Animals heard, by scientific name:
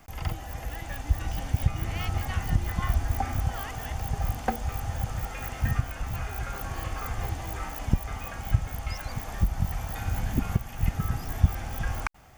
Metrioptera saussuriana